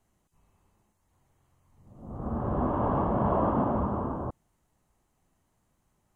I edited my own breath to create this large dragon breath sound.
breath, breathe, dragon, low-freq, snore